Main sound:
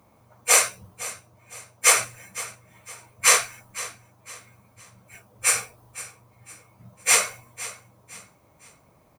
sneeze